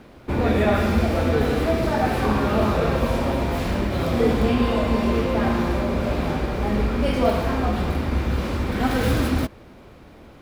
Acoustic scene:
cafe